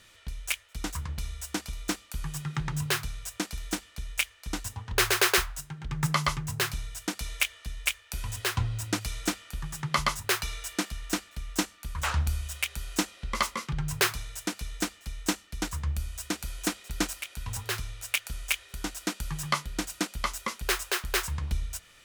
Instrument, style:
drum kit, latin